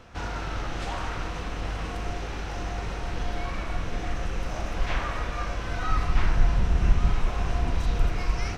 Calidoscopi19 Torre Sagrera 1
Urban Ambience Recorded at Torre Sagrera in April 2019 using a Zoom H-6 for Calidoscopi 2019.
Pleasant, Nature, Simple, Traffic, Calidoscopi19, Monotonous, Quiet, Humans, SoundMap, Sagrera